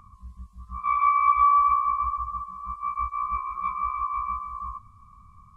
bass clarinet vibrato
bass clarinet processed samples
bass-clarinet, transformation, vibrato